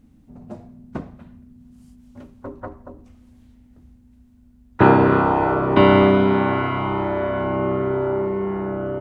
Upright Piano [B] Dark Low Random
Jam, Upright, Piano